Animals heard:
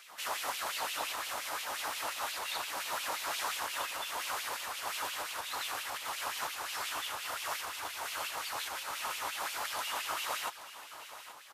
Black-throated Green Warbler, Red-eyed Vireo